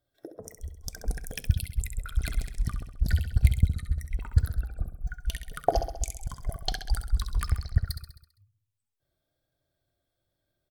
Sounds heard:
fill (with liquid), liquid